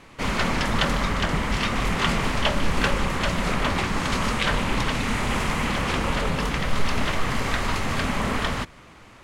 Wnd&Wvs&Msts
Windy day by the shore, near the boatyard. Processed. DR-05
Wind, sailboat-rigging, Ocean, processed, Waves, aluminium, sailboat-masts